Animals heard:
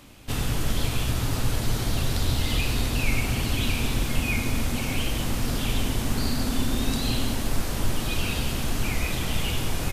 American Robin, Eastern Wood pewee, Red-eyed Vireo